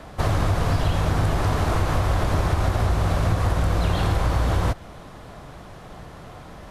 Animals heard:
Red-eyed Vireo